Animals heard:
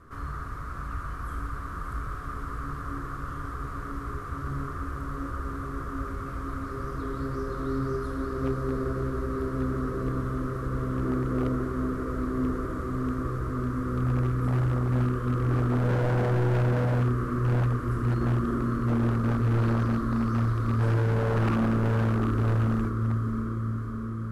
Common Yellowthroat